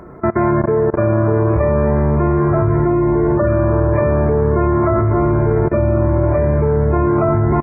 Cuadro hombre 2
ambient, field-recording